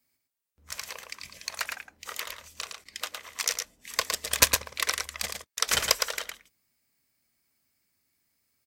plastic toy foley
me messing around and making sounds with a plastic toy. recorded at my desk.
foley, hit, plastic, rustling, toy